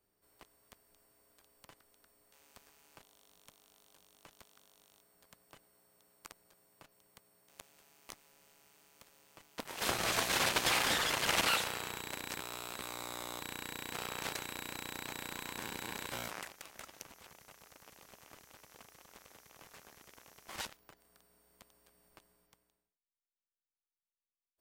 Iphone 7 Electrical sounds
Iphone 7 electromagnetic sounds
LOM Elektrosluch 3+ EM mic
coil, electromagnetic, pick-up, unprocessed, electrical, noise, appliance